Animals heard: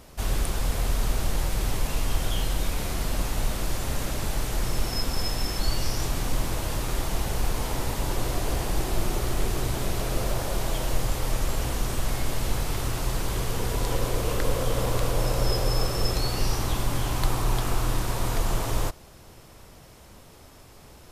Black-throated Green Warbler, Blackburnian Warbler